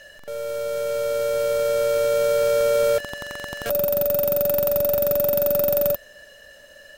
Dial Tone for a Phone (sci-fi edition)
This is a dial tone that I made in Logic. Enjoy =)